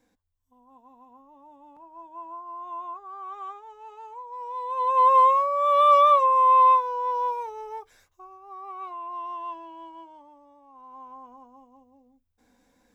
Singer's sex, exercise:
male, scales